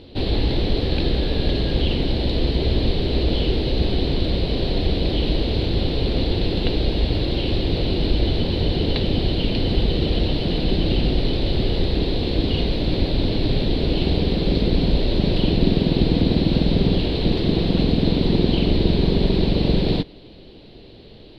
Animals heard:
Boat-billed Flycatcher